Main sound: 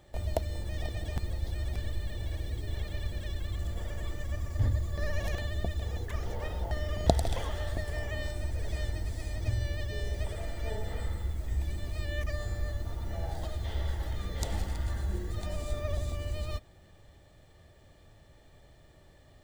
mosquito